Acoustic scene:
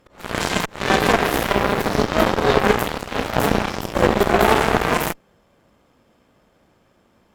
cafe